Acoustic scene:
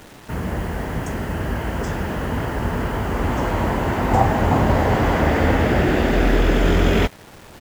street